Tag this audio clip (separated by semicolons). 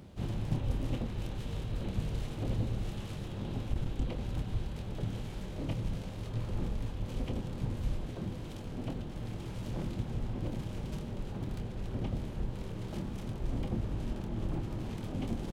car; city; driving; field; inside; noise; raining; street; traffic; windshield; wiper